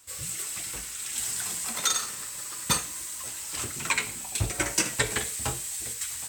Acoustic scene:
kitchen